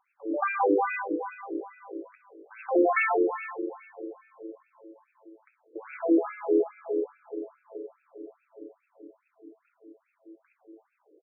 slow, dreamy, 7th chords played on a nylon string guitar.